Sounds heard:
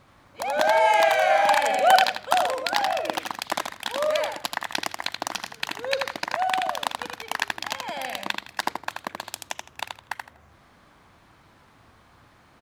cheering, human group actions